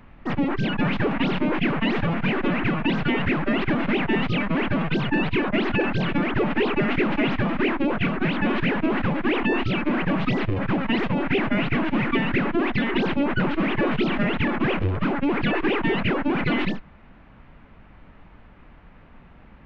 Bleeping 007 (97bpm)
Sounds created by audio-to-midi feedback loops in Ableton Live.
Quasi-musical sequence.
This sound was created at 97bpm (which affected the Arpegiator speed. Arpegiator step most likely set to 1/12). Please note the tempo of the sound itself may not be 97bpm.
For a more detailed description refer to the sample pack description.
Software and plugins used:
Host: Ableton Live
audio-to-midi conversion: GuitarsynSE by Frettedsynth
main synth: Explor3r Extended by TheLowerRhythm (TLR)
Ableton Live built-in midi effects: Pitch, Scale and Arpegiator
If you want to know more why not send me a PM?
Ableton-Live, algorithmic-music, audio-to-MIDI, automated, automaton, chaotic, computer-generated, deterministic, Explor3r-Extended, feedback, feedback-system, Fretted-Synth, glitch, GuitarsynSE, MIDI, synth, The-Lower-Rhythm, TheLowerRhythm, TLR, VST